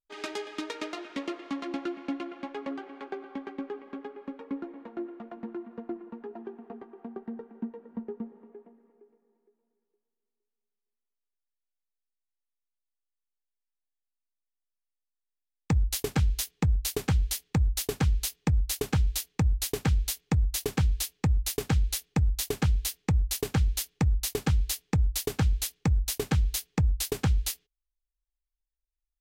THE LEAD
This is just a loop I made in FL studio, broken down into its core elements.
All of the sounds were made in Sylenth 1.
Produced by - R3K4CE
130, electronic, hat, sylenth, drums, minor, construction, mix